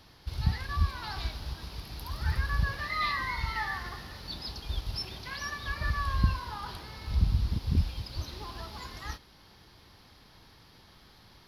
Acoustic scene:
park